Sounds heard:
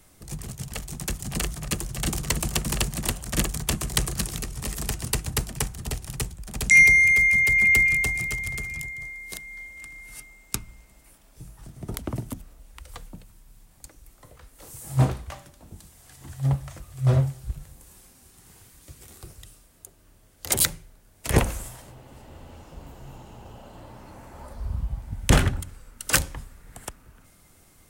keyboard typing, phone ringing, window open close